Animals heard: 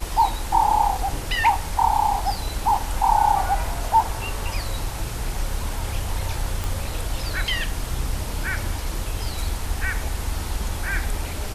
Gray-backed Camaroptera, White-bellied Go-away-bird